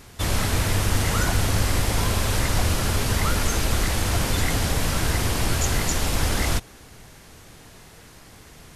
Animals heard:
Keel-billed Toucan